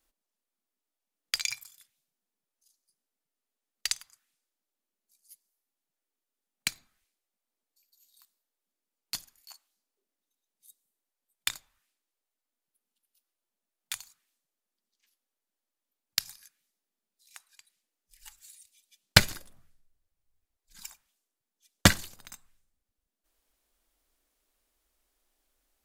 Charcoal placed into a makeshift recording bed/pallet with a fabric for dampening. Recorded with ZoomH5 at 96Hz. Raw file recordings with a bit of noise reduction.